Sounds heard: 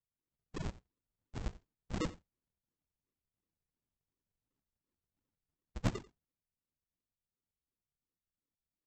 bird vocalization and bird call and bird song, bird, wild animals, animal